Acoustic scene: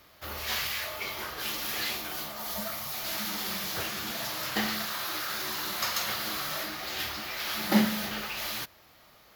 restroom